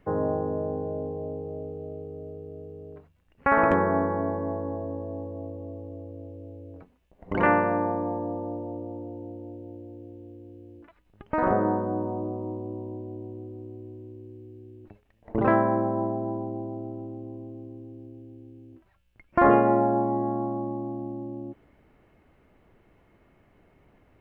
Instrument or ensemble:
electric guitar